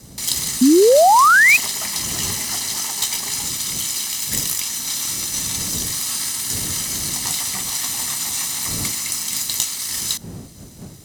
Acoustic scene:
restroom